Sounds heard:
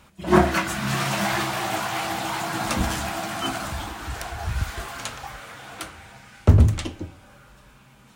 door open close, toilet flushing